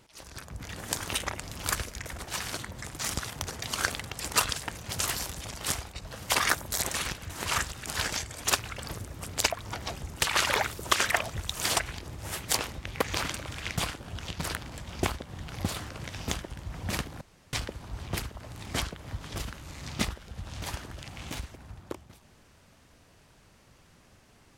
Footsteps Walking Boot Mud to Puddle to Gravel
A selection of short walking boot sounds. Recorded with a Sennheiser MKH416 Shotgun microphone.
footsteps, squelch, mud, foley, wet, puddle, walking, boots, outdoors, sfx, walkingboots